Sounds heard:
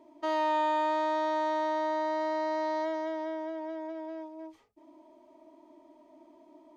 wind instrument and woodwind instrument, musical instrument, music